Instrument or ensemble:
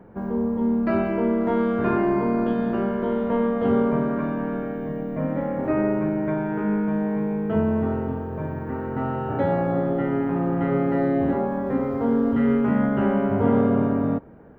solo piano